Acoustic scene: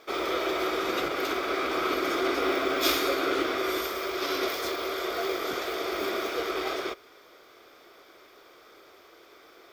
bus